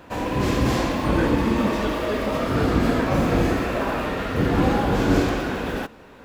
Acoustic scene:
subway station